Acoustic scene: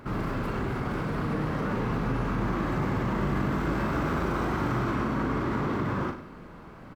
street